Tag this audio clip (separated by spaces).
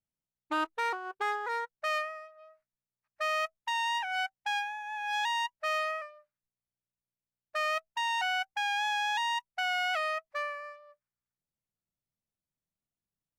dry noodling physical-modelling-synthesis saxophone-emulation SoprSax windcontroller Yamaha-VL70-m